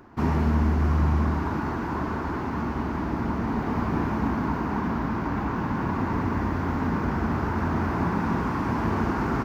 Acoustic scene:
street